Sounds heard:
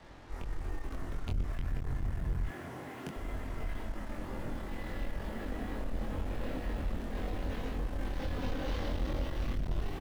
fixed-wing aircraft and airplane, aircraft, vehicle